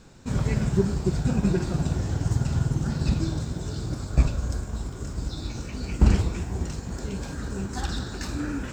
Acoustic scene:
residential area